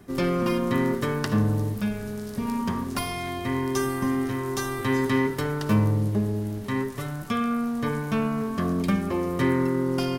Guitar across the storm, rain and washing machine
An acustic guitar improvising with a storm and the washing machine accompanying. Recorded with a Zoom H1.
acoustic, guitar, storm